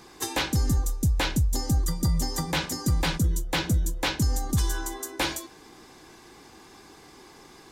Hip Hop beat & sound DEMO
interlude, loop, disco, podcast, jingle, intro, dance, radio, move, drop, beat, pbm